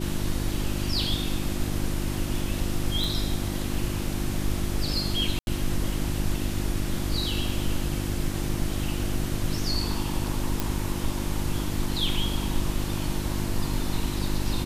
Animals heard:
Blue-headed Vireo, Ovenbird, Yellow-bellied Sapsucker